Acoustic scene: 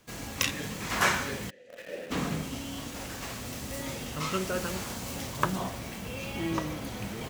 restaurant